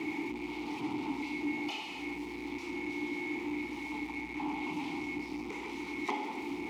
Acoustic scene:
kitchen